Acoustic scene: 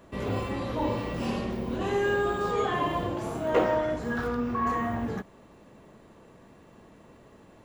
cafe